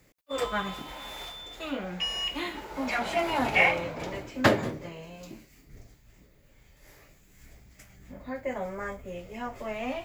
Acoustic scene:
elevator